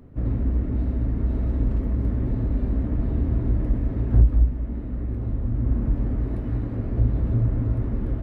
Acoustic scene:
car